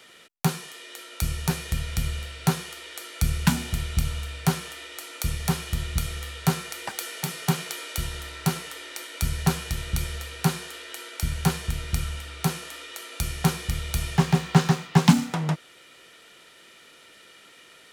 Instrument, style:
drum kit, rock